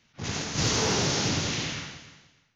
explosion sound
Blowing in the mic created this. Enjoy!
boom, explosion